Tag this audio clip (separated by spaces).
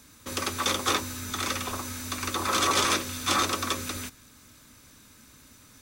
drive disk rattle hdd machine hard motor